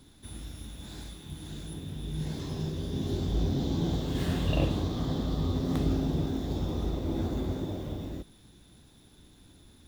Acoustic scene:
elevator